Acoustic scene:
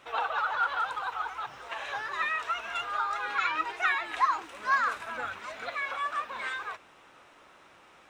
park